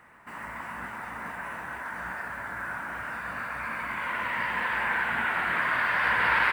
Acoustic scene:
street